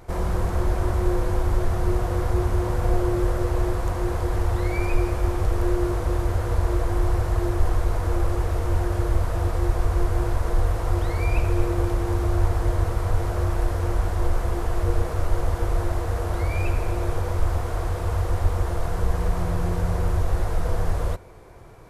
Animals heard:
Great Crested Flycatcher